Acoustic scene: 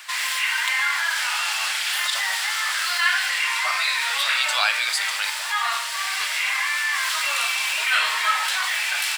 restaurant